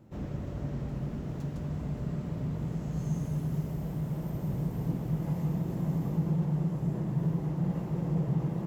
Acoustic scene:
subway